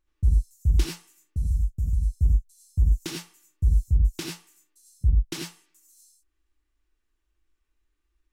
On Rd Bruce 4
Taken from a our On road Bruce project, made to go along with a slap base line. Mixed nicely
hip-hop, kick, on-rd, On-Road, thumpy